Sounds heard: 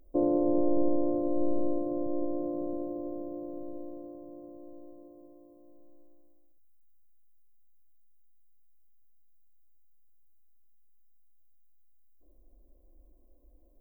piano, keyboard (musical), musical instrument, music